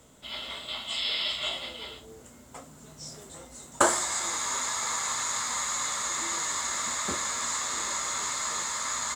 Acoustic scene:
kitchen